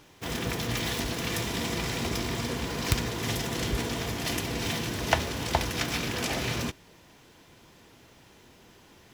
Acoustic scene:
kitchen